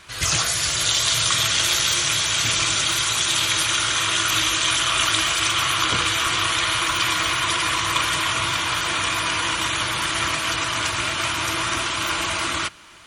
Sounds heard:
running water